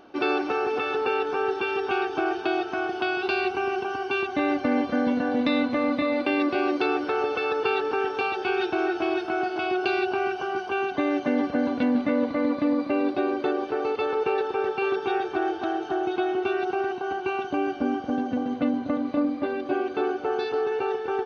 Guitar Space
Simple song using delay and reverberation. Atmosferic and space.
Space, Reverb, psychedelic, Noise, guitar, Echo